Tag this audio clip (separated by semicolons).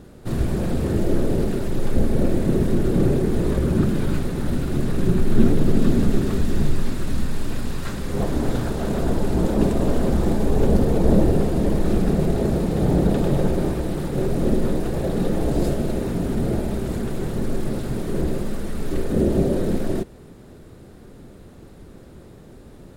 frightening; hardcore; lightning; nature; purist; rain; rainstorm; severe; storm; thunder; thunderstorm; weather; wind; windstorm